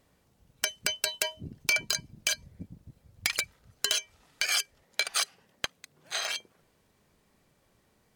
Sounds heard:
glass